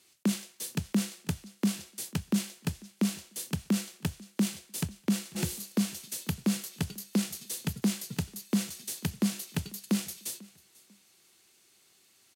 Spyre Break 27
acoustic, break, breakbeat, dnb, drum-and-bass, layered